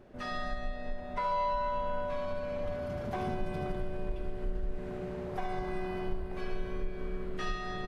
bell tower(isolated)
A quick recording of the bell tower chiming on the hour at Ball State University (added by AJH)
ball, state, bsu, university, bell, tower